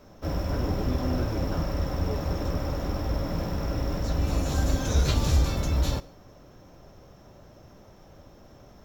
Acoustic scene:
bus